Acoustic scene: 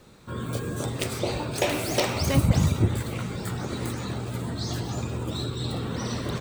residential area